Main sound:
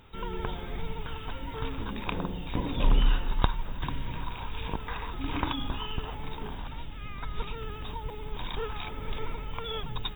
mosquito